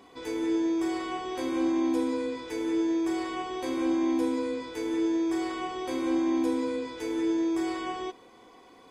A short sad horror music track.